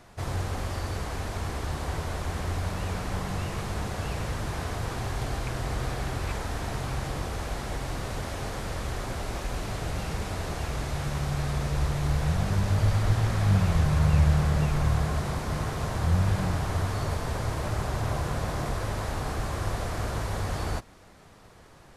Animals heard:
Red-winged Blackbird, unidentified bird